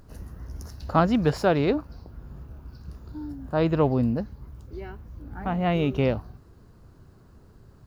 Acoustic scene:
park